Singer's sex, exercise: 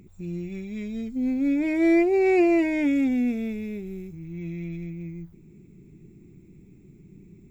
male, scales